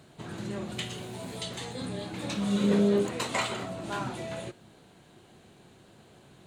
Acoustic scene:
restaurant